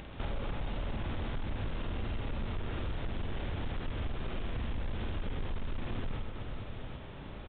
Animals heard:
American Crow, Black-throated Green Warbler